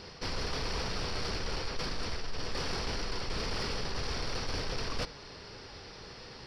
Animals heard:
Cedar Waxwing